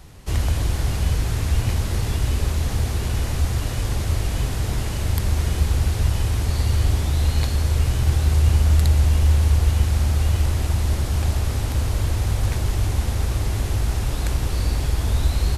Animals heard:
Eastern Wood-Pewee